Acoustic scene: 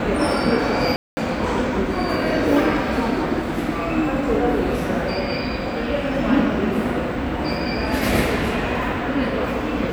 subway station